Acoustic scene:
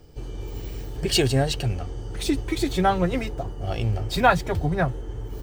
car